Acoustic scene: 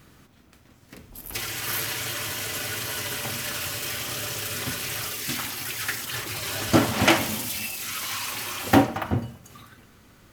kitchen